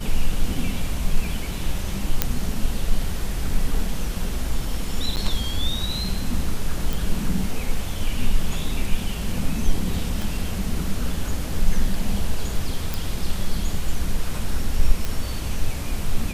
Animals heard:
American Robin, Black-throated Green Warbler, Eastern Wood pewee, Ovenbird, Scarlet Tanager